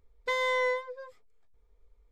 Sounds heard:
wind instrument and woodwind instrument, musical instrument, music